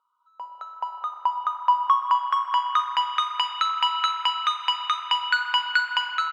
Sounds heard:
ringtone, telephone, alarm